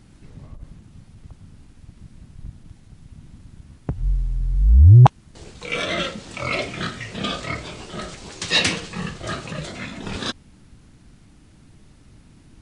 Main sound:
pig oink